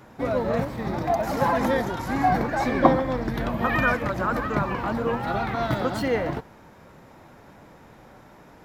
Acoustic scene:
park